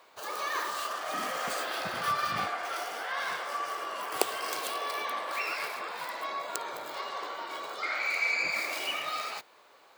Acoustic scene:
residential area